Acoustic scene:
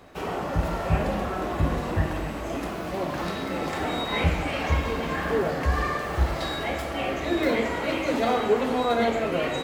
subway station